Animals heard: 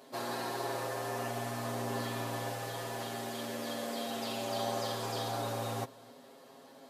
Ovenbird, Pine Warbler